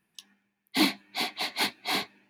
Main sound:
sniff